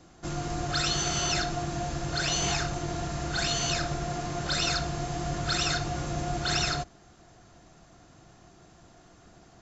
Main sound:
slide rail